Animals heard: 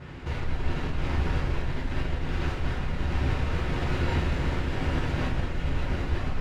Golden-crowned Kinglet